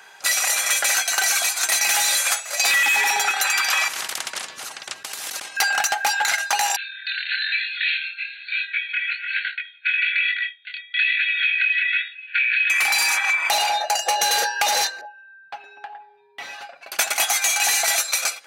I'm shaking kitchen utilery, metal stuff. Recorded with Edirol R-1 & Sennheiser ME66.